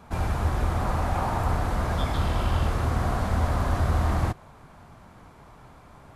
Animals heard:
Red-winged Blackbird